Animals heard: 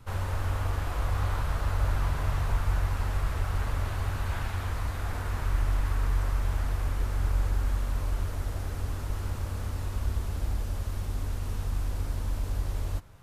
Red-eyed Vireo